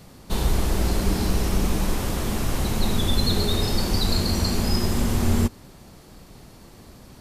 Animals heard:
Ovenbird, Winter Wren